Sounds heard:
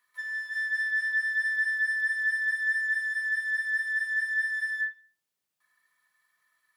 wind instrument and woodwind instrument, musical instrument, music